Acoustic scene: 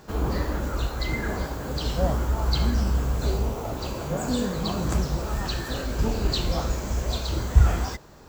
park